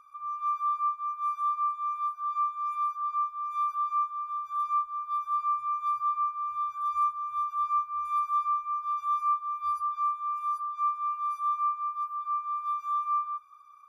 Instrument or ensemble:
wine glasses